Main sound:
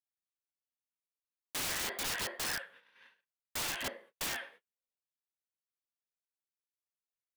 cough